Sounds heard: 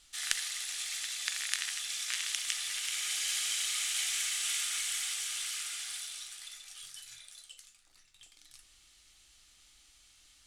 rattle (instrument), percussion, musical instrument, music